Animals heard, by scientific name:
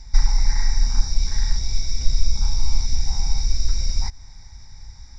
Boana albopunctata